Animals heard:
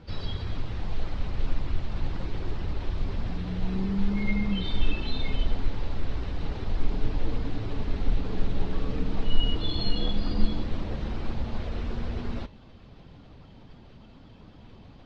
Hermit Thrush